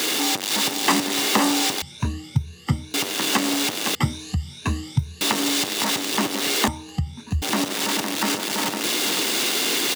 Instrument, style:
drum kit, rock